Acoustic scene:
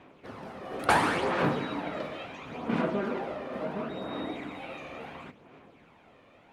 subway station